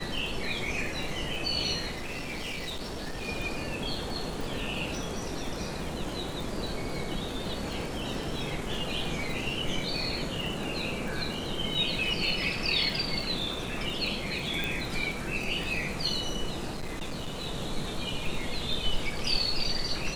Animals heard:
Hawaii Amakihi, Iiwi, Red-billed Leiothrix